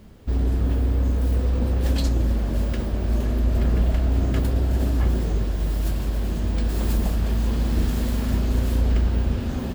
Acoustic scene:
bus